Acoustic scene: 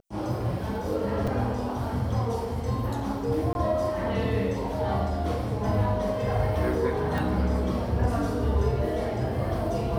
crowded indoor